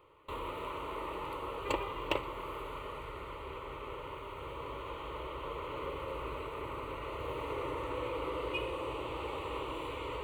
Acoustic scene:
street